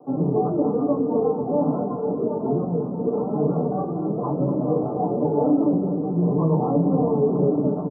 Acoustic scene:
crowded indoor